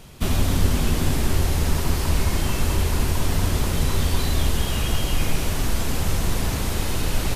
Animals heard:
Veery